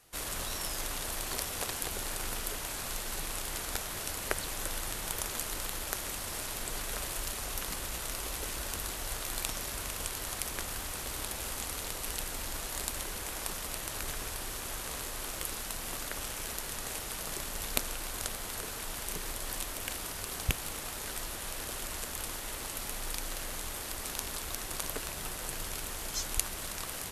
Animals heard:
Hawaii Amakihi